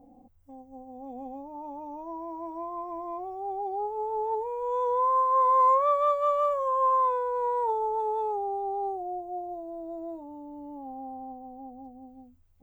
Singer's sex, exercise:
male, scales